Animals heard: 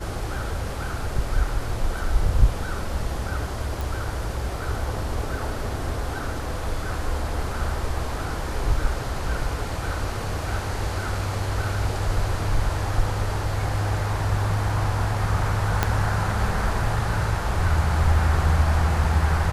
American Crow